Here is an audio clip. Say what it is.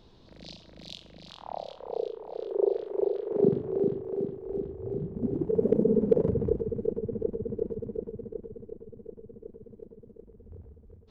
ESERBEZE Granular scape 11
This sample is part of the "ESERBEZE Granular scape pack 1" sample pack. 4 minutes of weird granular space ambiance.